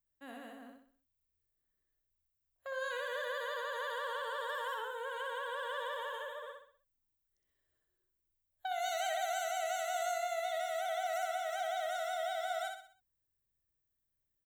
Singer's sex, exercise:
female, long tones